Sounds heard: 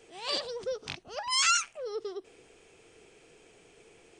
laughter, human voice